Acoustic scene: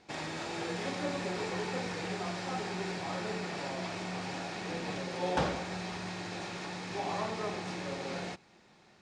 cafe